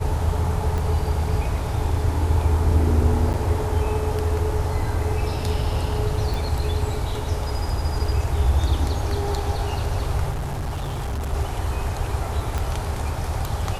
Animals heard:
Red-winged Blackbird, Song Sparrow, Swamp Sparrow